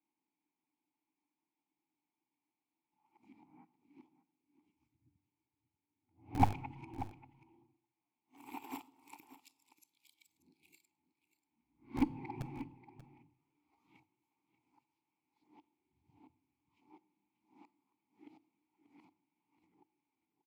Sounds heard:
footsteps, keychain, wardrobe drawer open close